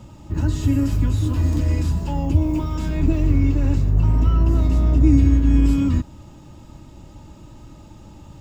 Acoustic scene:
car